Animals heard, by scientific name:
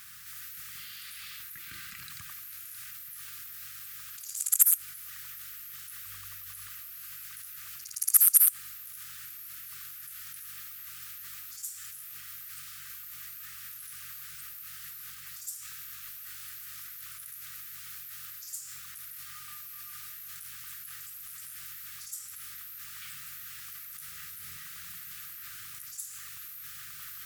Albarracinia zapaterii